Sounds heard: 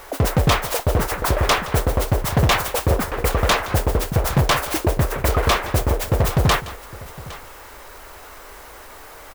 drum kit, percussion, musical instrument, music